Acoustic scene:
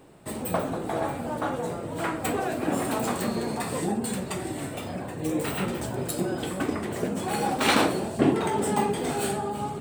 restaurant